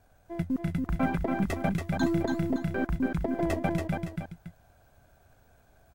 A really funny little loop. it's another remix of Kat's really old samples.